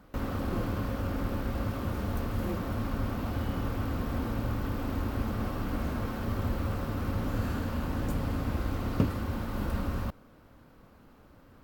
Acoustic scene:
bus